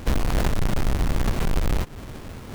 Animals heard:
Black-and-white Warbler